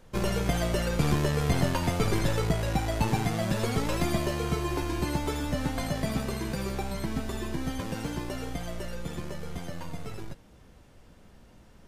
Another song made in musagi. It loops from a certain point, and I made it repeat twice and fade out. You can insert more repetition with a sound editor.
musagi, music, nes, retro, song, surpni, synth